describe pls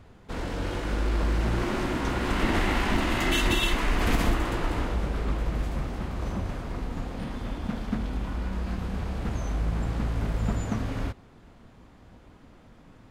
street busy near market people activity knife sharpening and traffic esp throaty busses pass slow close and nearby over cobblestones Cusco, Peru, South America